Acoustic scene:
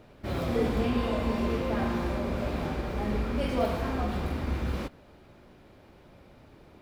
cafe